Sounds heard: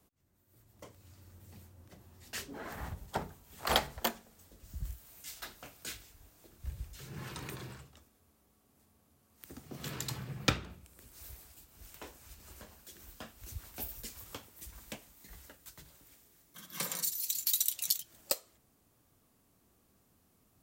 footsteps, keychain, light switch, wardrobe drawer open close, window open close